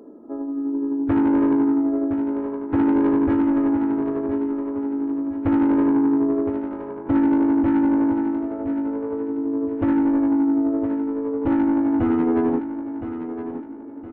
PIANO E maj 55
lo-fi, loops